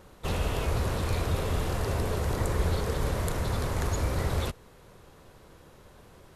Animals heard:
Red-winged Blackbird